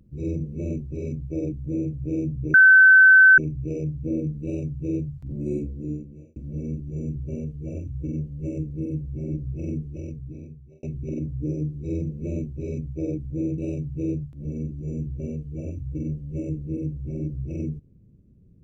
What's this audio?
Humming Magical Orb
Magical Humming Ambiance.
background-noise, dnd, dragons, dungeons, dungeonsanddragons, hum, humming, magic, opening, orb, portal, spell, warp, warped